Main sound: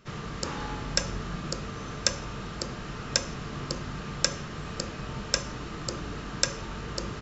valve